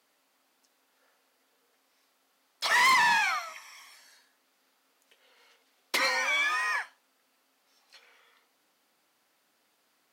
Whiny cough 2
cough, 2, Whiny